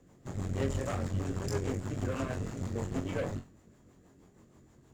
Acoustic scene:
car